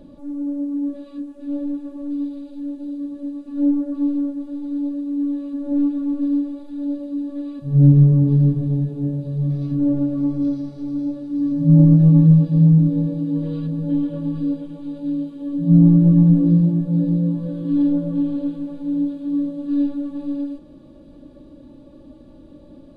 a piece of soft music. Can be used for various purposes. Created with a synthesizer and recorded with magiX studio.
Like it?